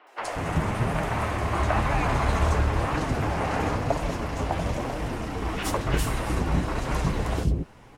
river barge or big truck machinery pass by close metal hit link up
pass, truck, machinery, barge, river